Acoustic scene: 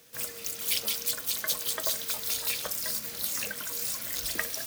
restroom